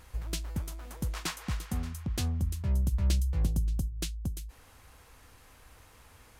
130 IntroOutroSeq clubland
130, 130-bpm, 130bpm, bpm, breakbeat, club, credits, dance, electronic, intro, mix, music, outro, sequence, track, trance